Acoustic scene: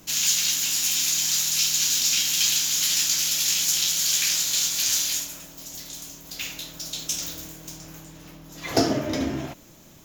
restroom